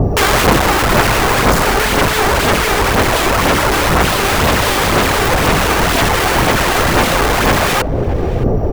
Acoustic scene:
car